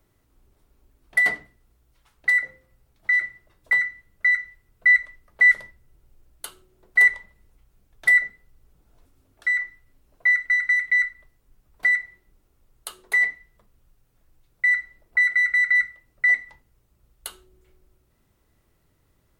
Putting a metal sheet in the oven (and then pulling it out). Oven door opens and closes, then some buttons on the oven are pressed.